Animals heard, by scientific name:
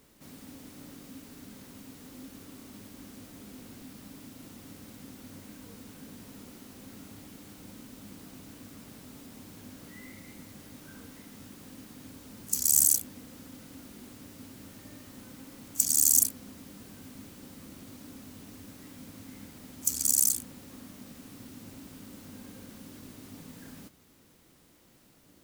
Chorthippus albomarginatus